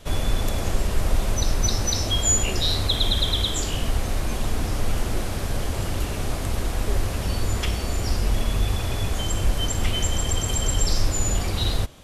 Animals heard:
Song Sparrow